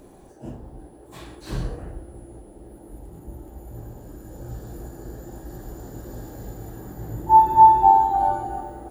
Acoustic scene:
elevator